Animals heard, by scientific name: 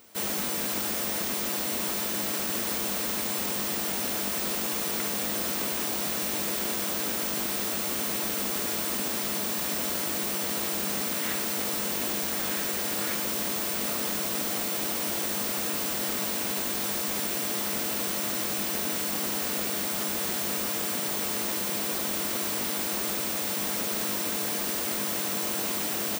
Chorthippus mollis